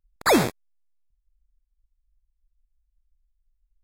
A space-ship laser firing sound with a retro-y 8-bit effect.
To make this, I used a synth in Cubase to get the basic laser sound, then exported to Garageband where I applied and tweaked the Bitcrusher effect to give it the 8-bit effect.
laser, spaceship, 8-bit, fire, ship, space, game